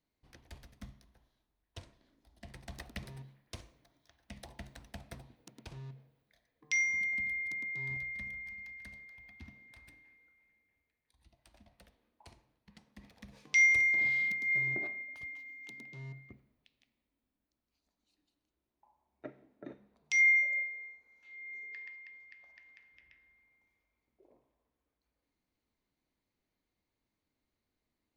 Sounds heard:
keyboard typing, phone ringing